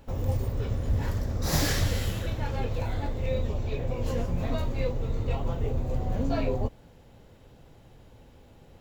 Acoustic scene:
bus